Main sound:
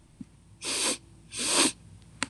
sniff